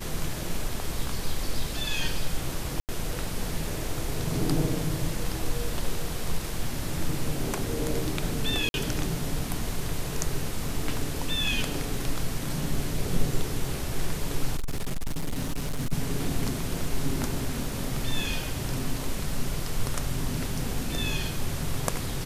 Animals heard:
Blue Jay, Ovenbird